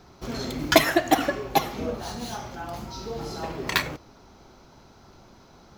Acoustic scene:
restaurant